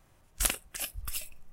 Pill bottle screw open
Opening a screwed pill bottle.
pills, pill, container, open, bottle, screw, plastic, shake